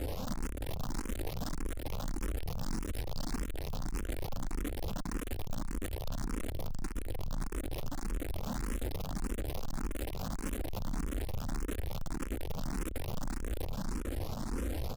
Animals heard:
Magnolia Warbler